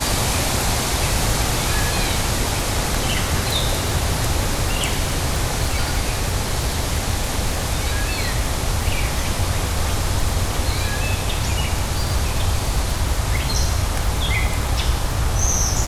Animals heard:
Gray Catbird